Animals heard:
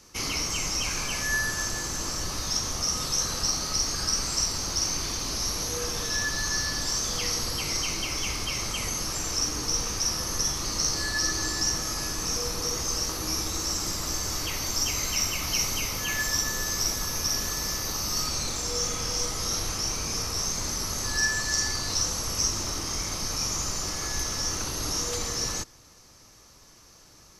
Black-throated Antbird, Chestnut-winged Foliage-gleaner, Cinereous Tinamou, Gray-fronted Dove, Hauxwell's Thrush, Undulated Tinamou, White-winged Becard, unidentified bird